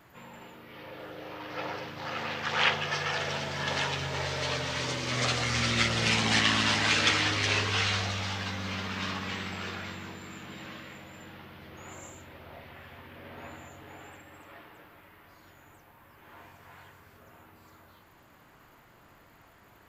Just some backyard sounds with airplane flying overhead, as heard from my deck outside.
aeroplane, aircraft, airplane, ambient, backyard, bird, birds, chirping, environment, flight, jet, outdoor, outdoors, plane